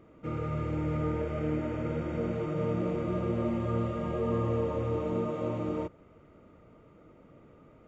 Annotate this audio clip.
Short eerie chorus
Short eerie choral 'sting' (want of a better term), can be added to if one wants. Enjoy
chant, choir, chorus, dark, deep, eerie, Gregorian, horror, human, male, octavist, reverb, spooky, vocal, voice